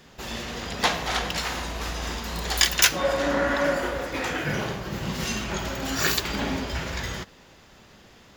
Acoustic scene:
restaurant